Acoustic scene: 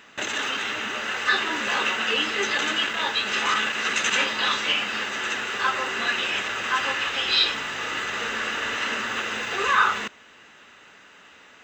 bus